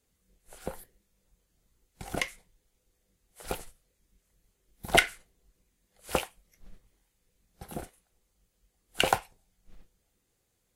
revolver holster 01
Holstering and unholstering a Colt 45 replica in a heavy leather holster.
colt, gun, holster, revolver, unholster